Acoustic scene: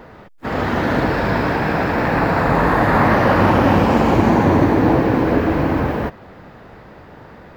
residential area